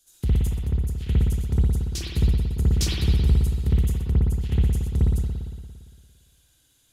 house drum sample